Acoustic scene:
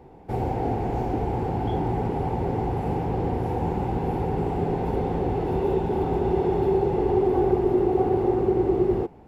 subway